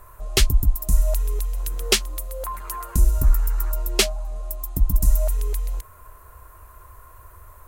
Sparkling ending
Sparkling elements from ASR-X-PRO Soundbank, loopable
kick, streophonic, ASRX, sparkling